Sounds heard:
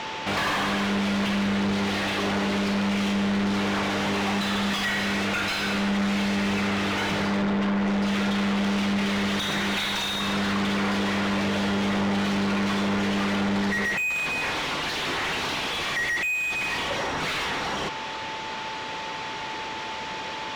cutlery dishes, microwave, running water